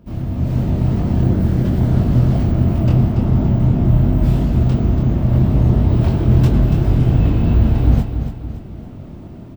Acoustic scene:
bus